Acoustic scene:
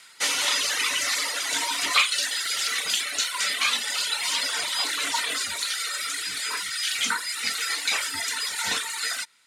restroom